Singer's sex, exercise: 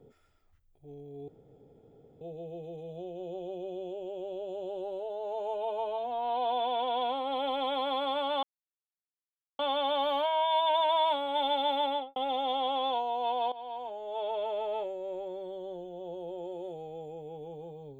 male, scales